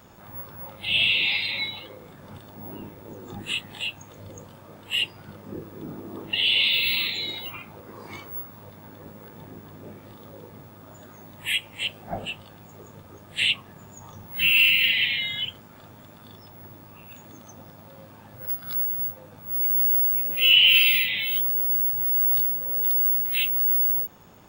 Squirrel Call
A grey squirrel at the edge of a wood seemed quite upset and repeated called for about 5 minutes. I recorded the end of its calling.
It is also my first attempt at recording sound with my camera (Canon EOS 550D). There turned out to be a fan noise with a slight clicking. I ran noise reduction in audacity to remove it and to help reduce the sound of traffic.
animal, life, call, sciurus, carolinensis, field-recording, wild, edit, distress